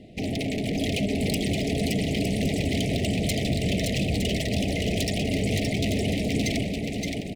A recording made of a icy stream at a point where the water was actually running underneath a thin mantle of ice.
Made on February 2nd, 2014.
Equipment used: Zoom H4N using the internal built-in microphones.